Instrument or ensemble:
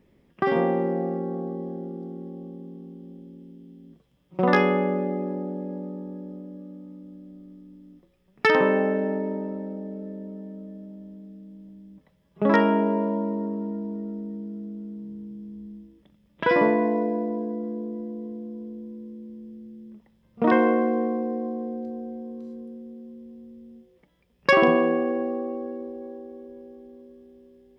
electric guitar